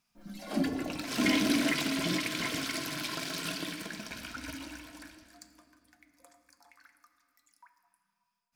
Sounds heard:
toilet flush, water, domestic sounds and home sounds